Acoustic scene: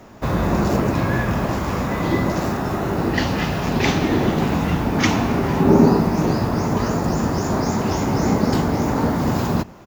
street